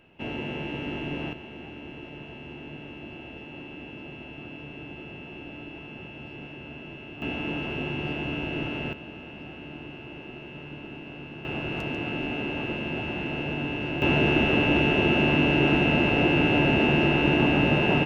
airplane-interior-volo-inflight strong
this bank contains some cabin recordings by a contact mic placed in different locations.
recorded by a DY piezo mic+ Zoom H2m
air-berlin, aircraft, airplane, berlin, cabin-noise, contact, field-recordings, flight, jet, jet-engine, mono, piezo, transportation